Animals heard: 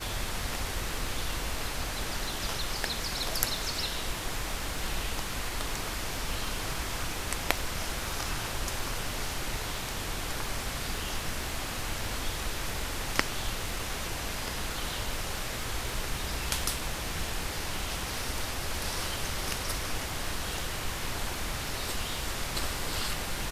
Ovenbird, Red-eyed Vireo